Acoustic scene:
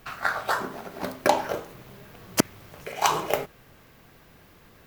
restroom